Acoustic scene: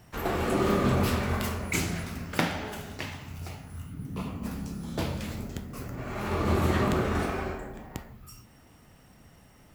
elevator